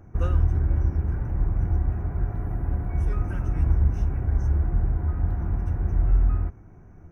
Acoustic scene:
car